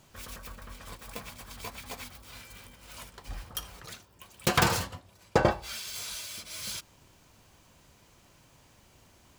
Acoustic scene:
kitchen